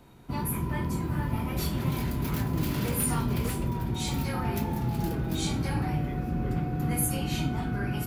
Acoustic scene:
subway